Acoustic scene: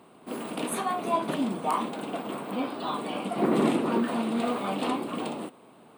bus